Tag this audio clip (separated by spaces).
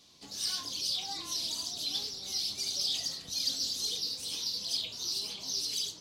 bird chirp field-recording sparrow